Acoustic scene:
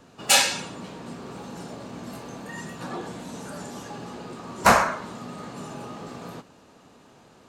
cafe